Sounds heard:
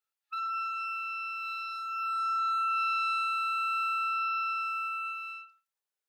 wind instrument and woodwind instrument, musical instrument, music